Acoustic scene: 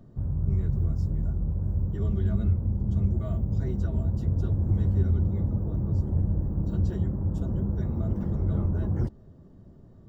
car